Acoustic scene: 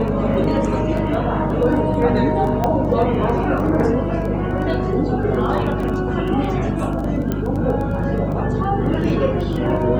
cafe